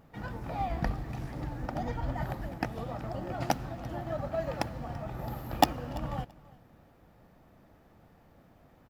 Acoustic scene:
park